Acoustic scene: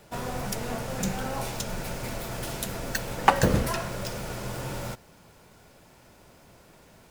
restaurant